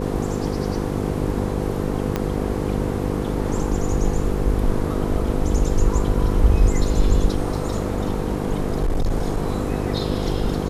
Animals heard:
Black-capped Chickadee, unidentified bird